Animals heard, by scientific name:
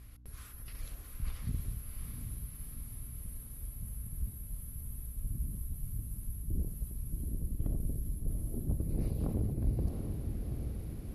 Tibicinoides minuta